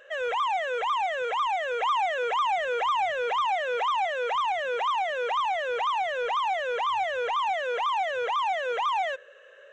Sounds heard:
alarm